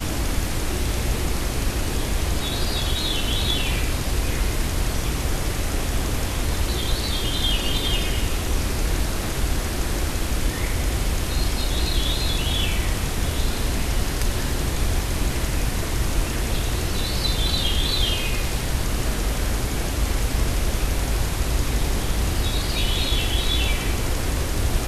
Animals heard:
Veery